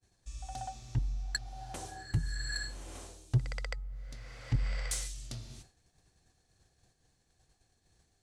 digi cow
Here is a short loop,made from a few of my synths and a few pots,spoons...